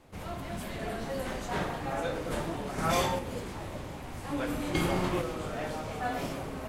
cocina paisaje sonoro uem